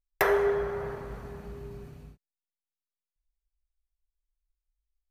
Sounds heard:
dishes and pots and pans, domestic sounds and home sounds